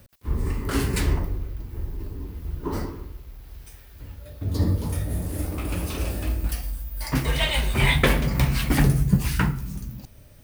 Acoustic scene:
elevator